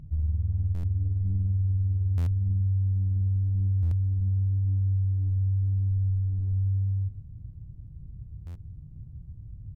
SteamPipe 5 SteamPad G#1
This sample is part of the "SteamPipe Multisample 5 SteamPad" sample
pack. It is a multisample to import into your favourite samples. A
beautiful ambient pad sound, suitable for ambient music. In the sample
pack there are 16 samples evenly spread across 5 octaves (C1 till C6).
The note in the sample name (C, E or G#) does indicate the pitch of the
sound. The sound was created with the SteamPipe V3 ensemble from the
user library of Reaktor. After that normalising and fades were applied within Cubase SX & Wavelab.